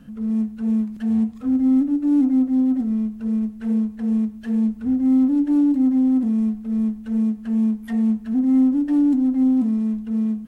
Native American Style Flute Bamboo Low A3 Riff
A simple yet familiar riff on a Low A3 Native American Bamboo Flute. I tried to make it so it would loop. This is part of project that I am working on that involves several flutes. If you use this as backing for your piece, please share it.
Bamboo, Native